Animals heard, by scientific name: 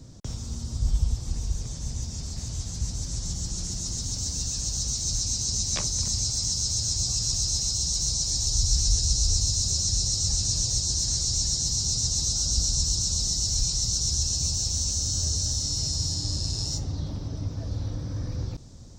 Neotibicen linnei